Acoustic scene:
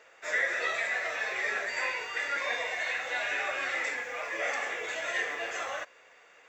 crowded indoor